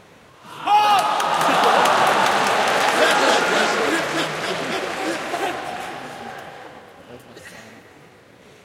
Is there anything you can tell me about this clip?
181106 crowd cheer applaud laugh hall
Crowd Cheer Applaud with laugh in a very big hall